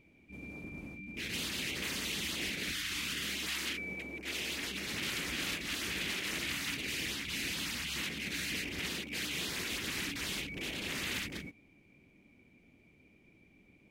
This sample is part of the “Wind” sample pack. Created using Reaktor from Native Instruments. Wind with some electronic interference. Quite noisy and experimental.